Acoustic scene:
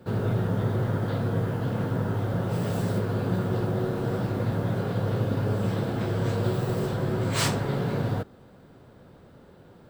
elevator